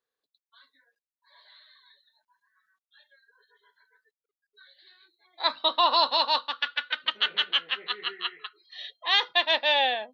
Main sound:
laughter